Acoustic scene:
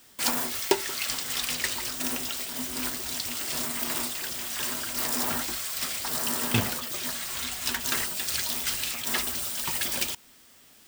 kitchen